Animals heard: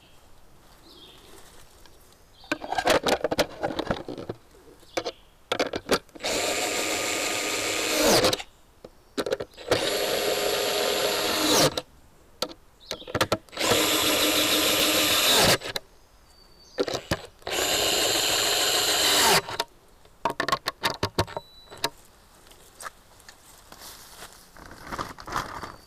Black-throated Green Warbler, Red-eyed Vireo